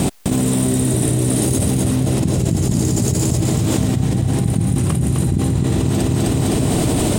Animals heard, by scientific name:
Chorthippus biguttulus